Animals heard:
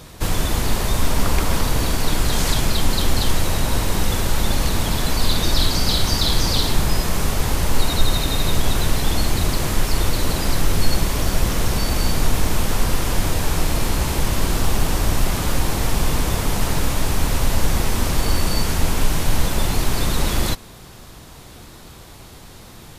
Black-throated Green Warbler, Ovenbird, Winter Wren